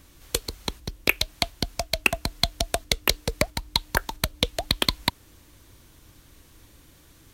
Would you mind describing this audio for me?
SEQUEIRA-Laura-2018-Clap-clac
For this sound I wanted to give a slam sound mixed to a sort of storm sound.
I used the "echo" effect = 4 secondes to give more intensity
blow, slam